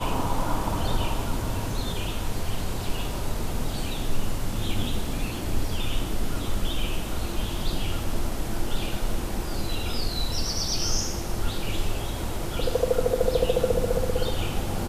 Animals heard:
Black-throated Blue Warbler, Pileated Woodpecker, Red-eyed Vireo